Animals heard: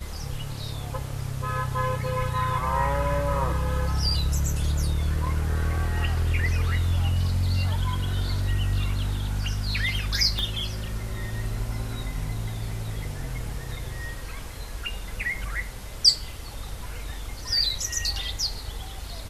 Brimstone Canary, Common Bulbul, Red-headed Weaver